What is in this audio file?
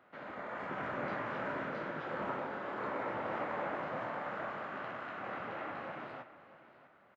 08 - frequency shifter (-1.5kHz)
7th step of sound design in Ableton. Added Ableton's frequency shifter.
freaky, weird